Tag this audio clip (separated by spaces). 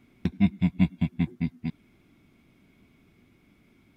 Creepy-Laugh Deep Happy-Laugh Laugh Laughing Voice Wheeze